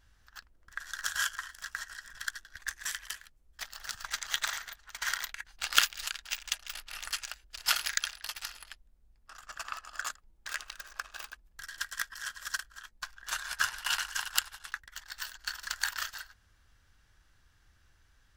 Screw Box Shaking
box, Screw, Screws, shaking